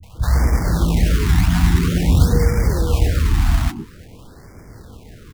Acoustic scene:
street